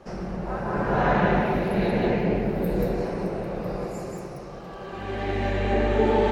ChurchNoise PrayerandChoir Mono 16bit
Prayer and choir
16, bit